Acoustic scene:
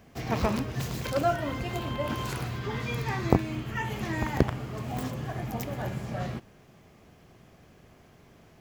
cafe